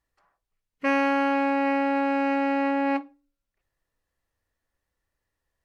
Part of the Good-sounds dataset of monophonic instrumental sounds.
instrument::sax_baritone
note::E
octave::2
midi note::28
good-sounds-id::5299